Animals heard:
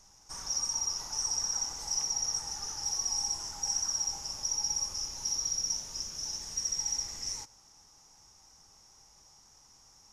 Black-faced Antthrush, Green Ibis, Piratic Flycatcher, Thrush-like Wren